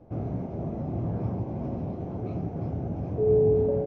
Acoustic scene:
elevator